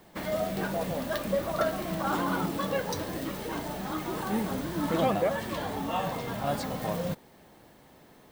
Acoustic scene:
restaurant